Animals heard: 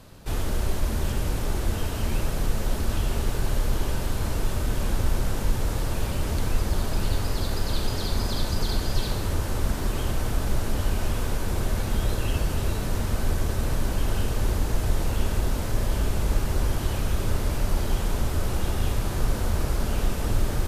Ovenbird, Red-eyed Vireo